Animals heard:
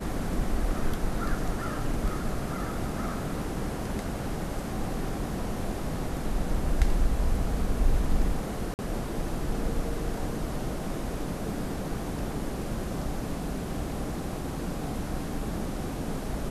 American Crow